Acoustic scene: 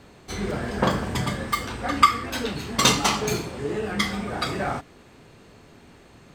restaurant